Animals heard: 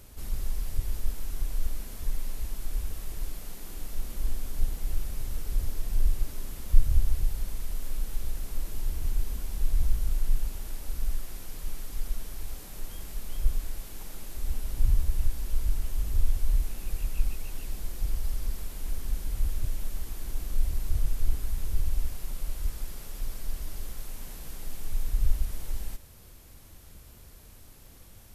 Rock Wren